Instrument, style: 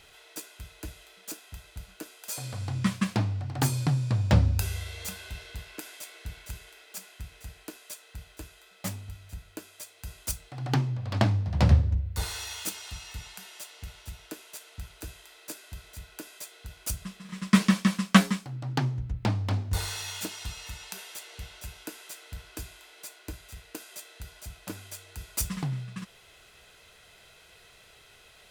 drum kit, latin